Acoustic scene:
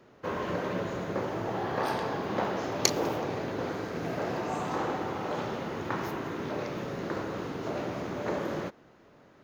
subway station